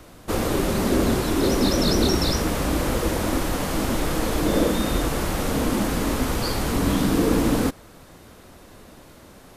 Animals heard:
Dusky Flycatcher, MacGillivray's Warbler, Mountain Chickadee